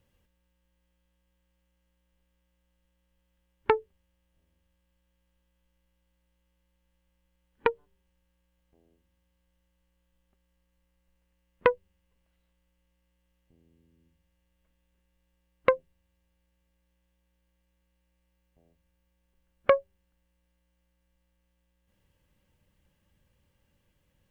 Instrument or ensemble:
electric guitar